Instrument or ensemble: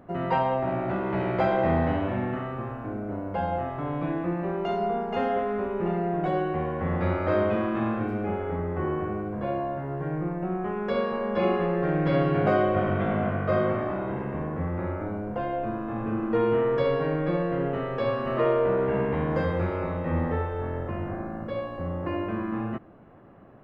solo piano